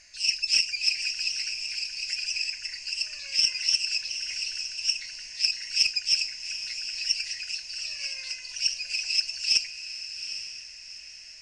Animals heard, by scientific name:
Dendropsophus minutus, Dendropsophus nanus, Leptodactylus podicipinus, Physalaemus albonotatus